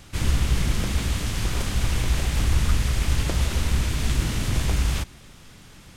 Thunder and Rain 1
Rain, Storm, Thunder